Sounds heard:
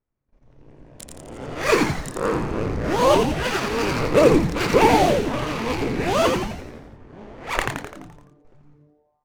zipper (clothing), domestic sounds and home sounds